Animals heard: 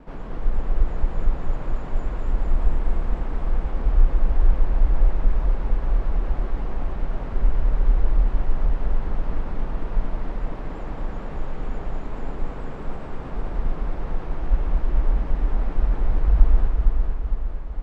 Golden-crowned Kinglet